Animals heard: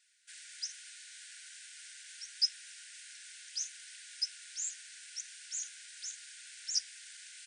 White-crowned Sparrow